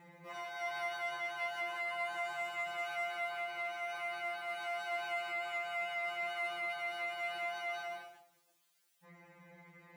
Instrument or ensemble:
cello